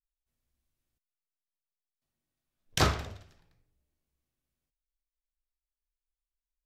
Slamming wooden door, changing distance, mike and side.